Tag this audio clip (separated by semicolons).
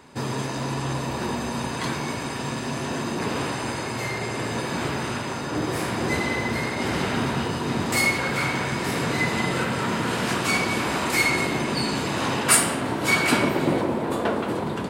cableway; field-recording; soundscape; atmosphere; city; ambience; industrial; urban